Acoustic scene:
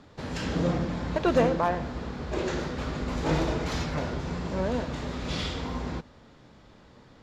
cafe